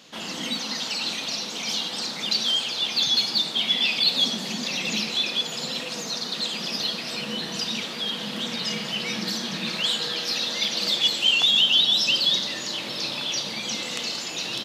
Birds in the wood
lots of birds in an european wood, made out of two mono-signals from an iphone 6, some slight outdoor-reverb added, but nearly not noticable ;-)